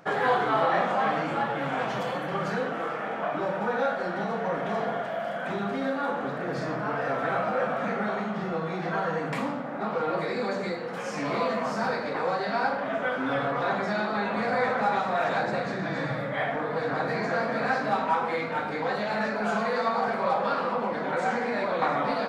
Ambiente - bar futbol 2
Environment interior bar with football on tv
MONO reccorded with Sennheiser 416
bar, football